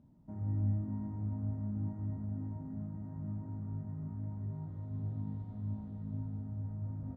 Ambient Wave 38
Looping, Ambiance, Drone, commercial, Ambient, Atmosphere, Piano, Cinematic, Sound-Design, Loop, Drums